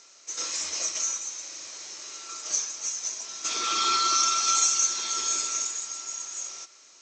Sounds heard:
vacuum cleaner